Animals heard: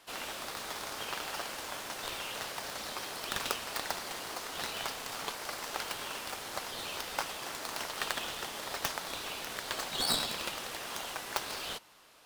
Ovenbird, Red-eyed Vireo